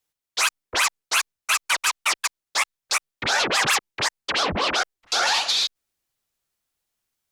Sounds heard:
scratching (performance technique), musical instrument, music